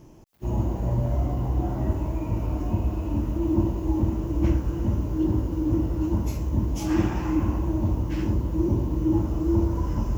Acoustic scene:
residential area